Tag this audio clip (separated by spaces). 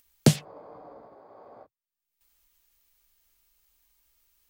drum experimental hits idm kit noise samples sounds techno